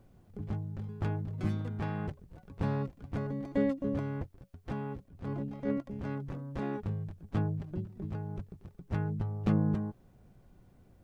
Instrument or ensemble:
acoustic guitar